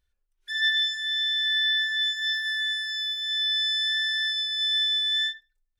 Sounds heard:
wind instrument and woodwind instrument, musical instrument, music